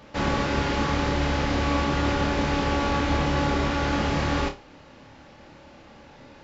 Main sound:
fan